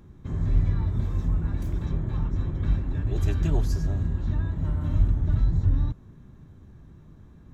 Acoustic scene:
car